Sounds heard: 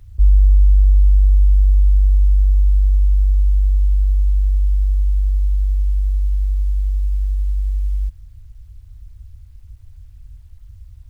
piano, keyboard (musical), musical instrument, music